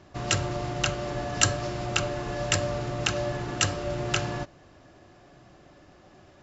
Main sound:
valve